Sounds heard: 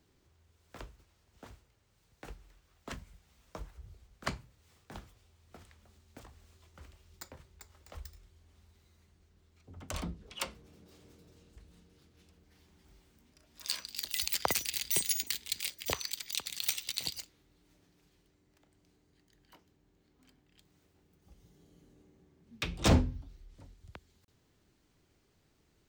door open close, footsteps, keychain